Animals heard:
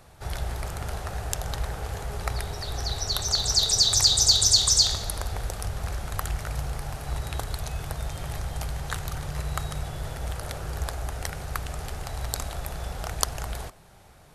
Black-capped Chickadee, Ovenbird